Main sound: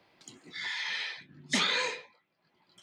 sneeze